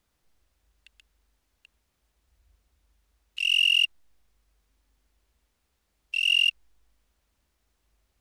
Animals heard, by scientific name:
Oecanthus pellucens